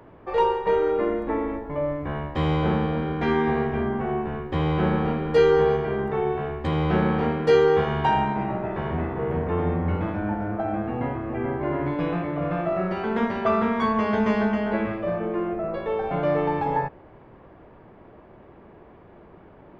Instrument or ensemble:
solo piano